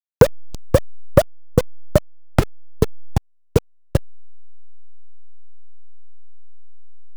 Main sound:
drip